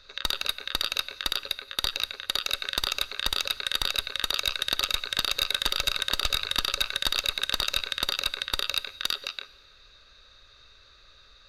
This toy consists of a green painted wooden plate, on which is mounted four hens. Part of the hens is connected to a red wooden ball that is hanging vertically under the center of the green plate. The later also got a handle. When you make a rotating move, the red ball swings, and four thin cords transfers the move to the hens, that picks up pretended seeds from the ground (the green plate). Assume this was a popular toy decades ago, for kids under 4 years.